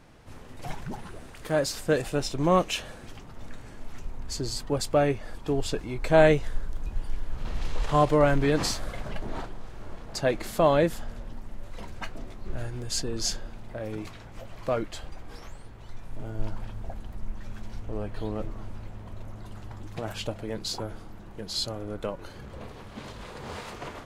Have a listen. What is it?
Small Harbour Ambience